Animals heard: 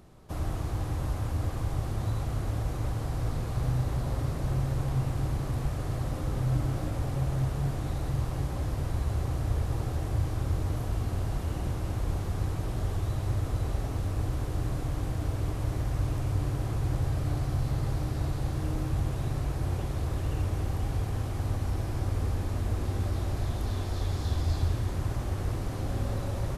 Ovenbird